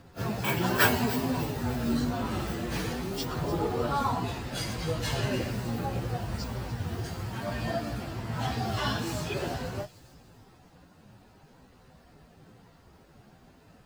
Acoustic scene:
restaurant